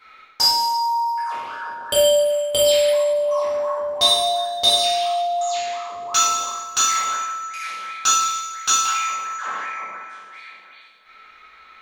Sad-bells-1-Tanya v
Bells, electronic, for-animation, sound